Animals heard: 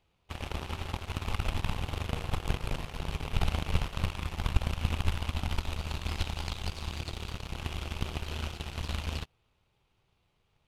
Ovenbird